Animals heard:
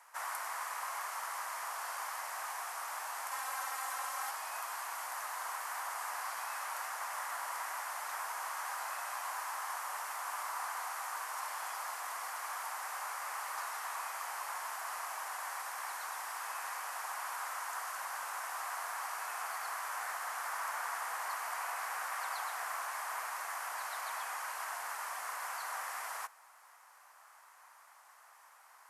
American Goldfinch